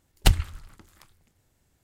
Impact with gore 8
Some gruesome squelches, heavy impacts and random bits of foley that have been lying around.